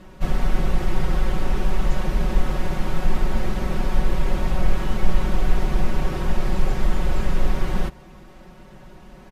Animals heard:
Golden-crowned Kinglet